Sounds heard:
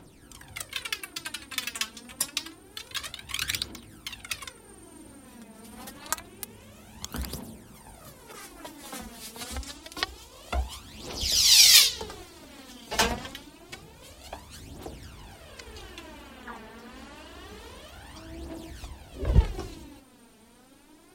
footsteps, keyboard typing, window open close